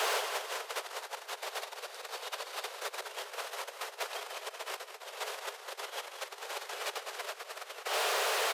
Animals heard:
Ovenbird